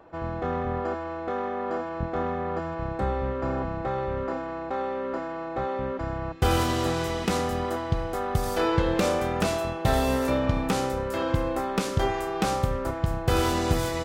An "intro" version of my instrumental "bunny hop". Has more energy than the original. Cut and crafted to be used as a sort of intro or transition music for film, documentary, podcasts, etc.